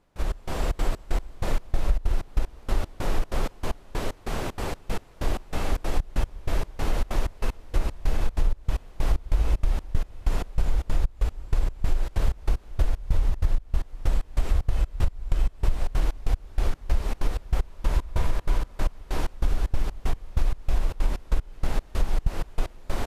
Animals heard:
Golden-crowned Kinglet, Red-breasted Nuthatch